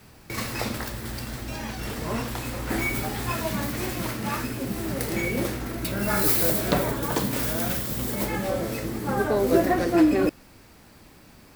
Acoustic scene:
crowded indoor